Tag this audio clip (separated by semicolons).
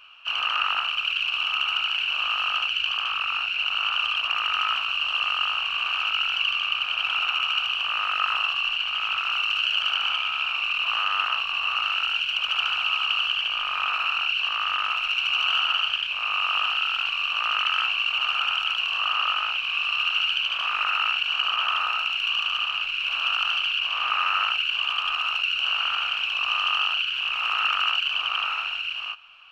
uncommon-spadefoot-toads; field-recording; animal; frogs; spadefoot-toad; toad; nature; call; national-park-service